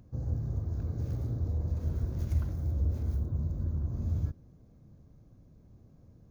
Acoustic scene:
car